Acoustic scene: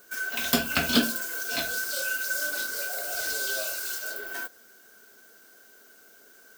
restroom